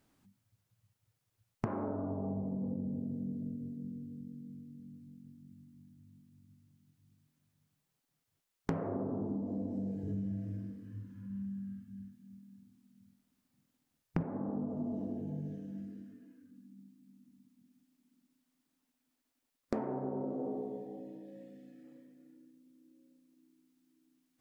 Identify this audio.
timp modhits
some 'modified' timpani hits. various techniques such as damping the head with one hand, striking and then pressing or sliding with the mallet, playing with fingers, etc. 'performed' (i am not a timpanist) on both drums, tuned to G (low) and C (high). mono, mic positioned about 80 cm above and between drums.
drum, drums, flickr, hit, percussion, timpani